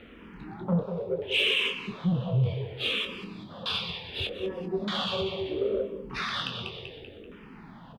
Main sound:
sniff